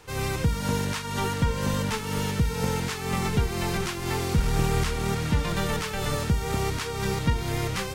A free edm song for you to use for whatever you want.
house, electronic, music, dub-step, techno, rave, free, trance, glitch-hop, electro, club